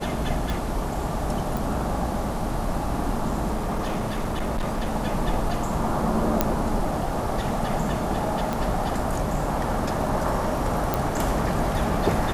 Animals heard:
Northern Cardinal, Red-bellied Woodpecker